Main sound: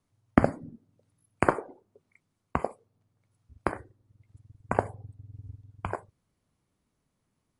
footsteps